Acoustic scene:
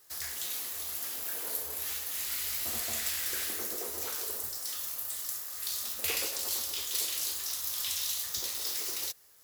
restroom